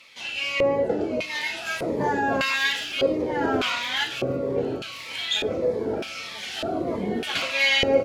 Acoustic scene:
crowded indoor